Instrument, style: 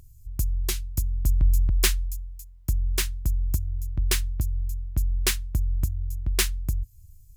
drum kit, rock